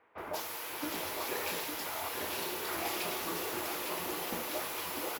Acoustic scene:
restroom